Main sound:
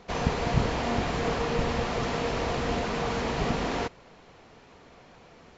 fan